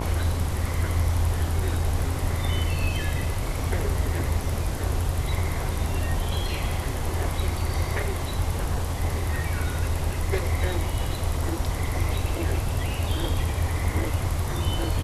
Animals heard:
American Robin, Wood Thrush